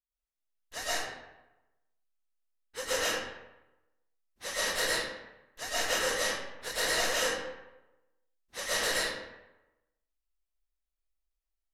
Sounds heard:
breathing, respiratory sounds